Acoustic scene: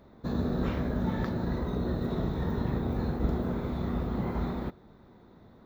residential area